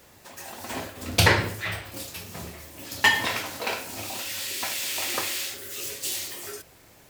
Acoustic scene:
restroom